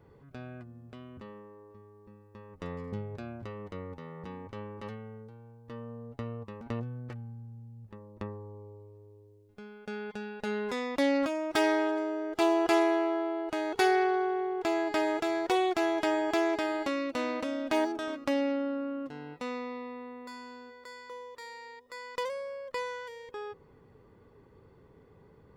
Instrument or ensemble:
acoustic guitar